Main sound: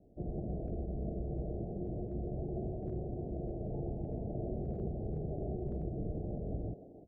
slide rail